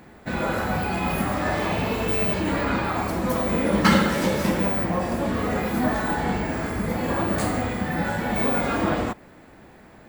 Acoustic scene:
cafe